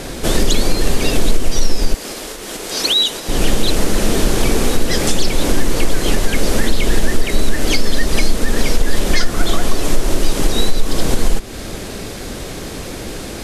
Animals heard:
Hawaii Amakihi, Northern Cardinal